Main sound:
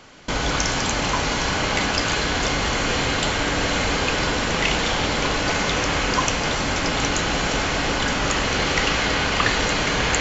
pump